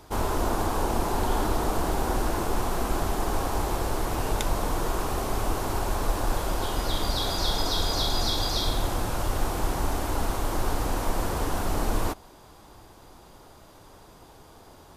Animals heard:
Blue-headed Vireo, Ovenbird